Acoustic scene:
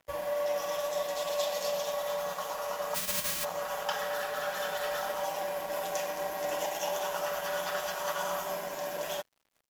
restroom